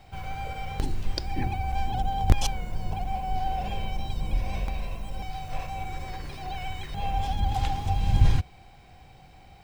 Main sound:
mosquito